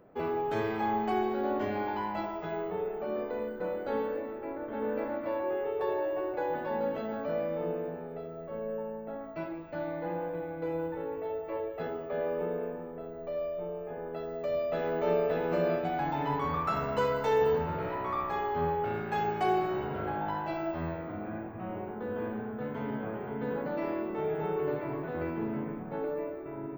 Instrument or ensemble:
solo piano